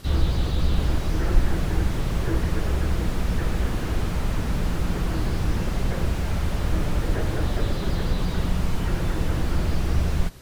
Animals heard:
Hermit Thrush, Northern Parula, Ovenbird, Red-winged Blackbird